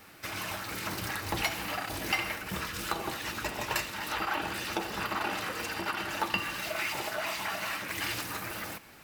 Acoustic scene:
kitchen